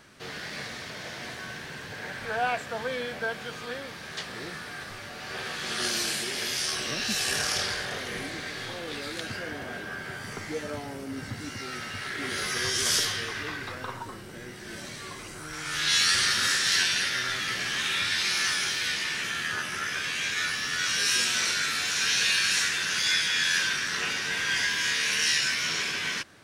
Sneaking into the boatyard